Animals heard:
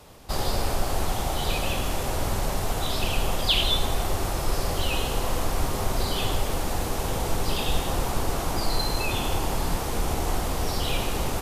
Blue-headed Vireo, Broad-winged Hawk, Red-eyed Vireo